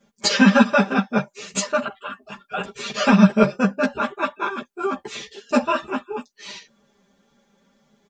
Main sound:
laughter